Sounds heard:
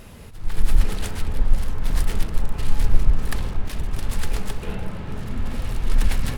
wind